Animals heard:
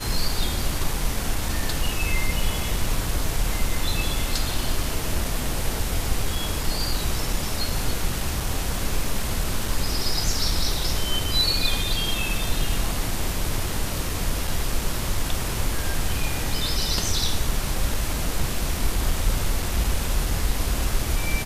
Chestnut-sided Warbler, Hermit Thrush